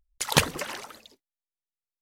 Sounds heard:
water, splash and splatter, liquid